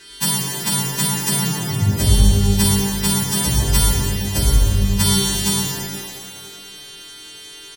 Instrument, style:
drum kit, rock